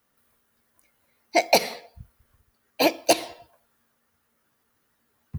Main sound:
sneeze